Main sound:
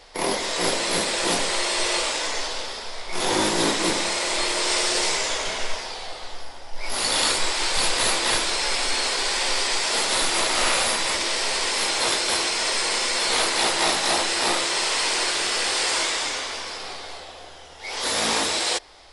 power drill